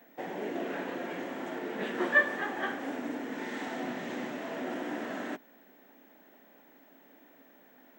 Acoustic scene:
crowded indoor